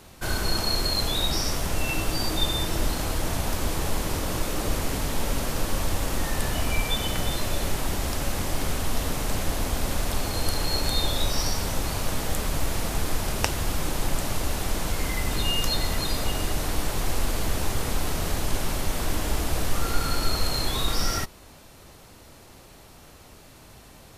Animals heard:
Black-throated Green Warbler, Common Loon, Hermit Thrush